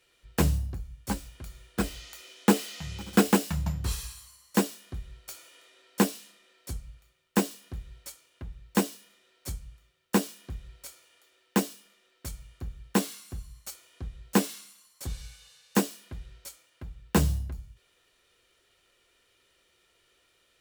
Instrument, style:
drum kit, rock